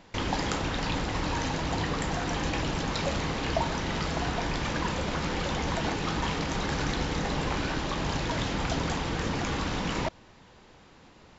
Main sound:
pump